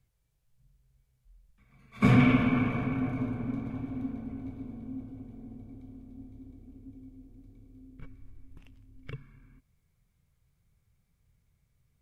Picking at a Giant Fan
This is the sound of a contact mic attached to a giant fan while I picked on the grill. It's pretty crazy and dark-sounding. Zoom H4N.